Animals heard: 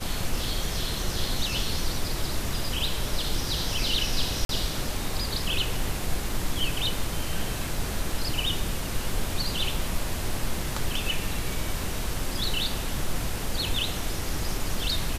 Chestnut-sided Warbler, Ovenbird, Red-eyed Vireo, Wood Thrush